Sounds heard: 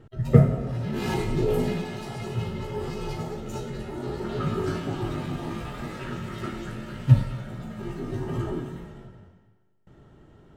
toilet flush, domestic sounds and home sounds